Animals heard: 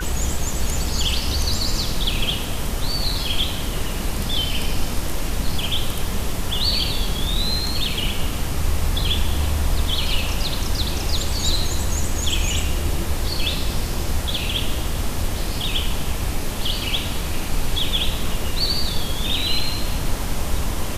Black-and-white Warbler, Chestnut-sided Warbler, Eastern Wood pewee, Ovenbird, Red-eyed Vireo